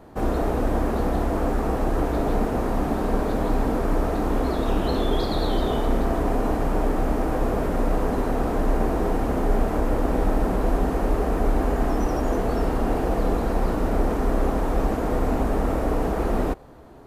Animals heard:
Brown Creeper, Common Yellowthroat, Purple Finch, Red Crossbill